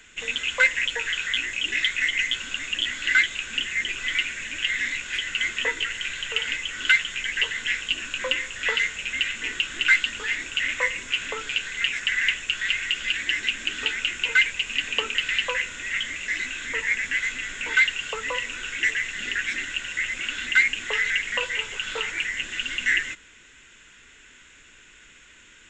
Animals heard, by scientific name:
Boana bischoffi, Boana faber, Leptodactylus latrans, Scinax perereca, Sphaenorhynchus surdus